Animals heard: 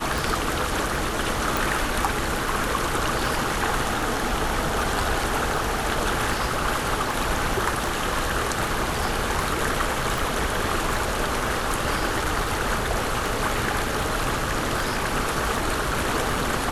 American Woodcock